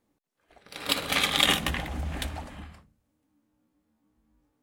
PC, pulling the case on wheels
Pulling the case on wheels out.